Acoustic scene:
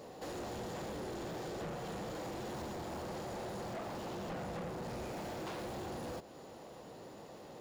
elevator